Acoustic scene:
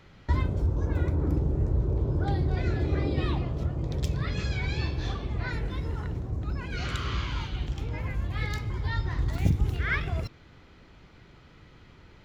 residential area